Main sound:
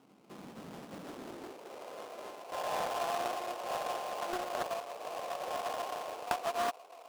mosquito